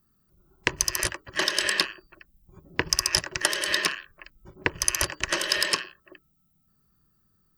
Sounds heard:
telephone, alarm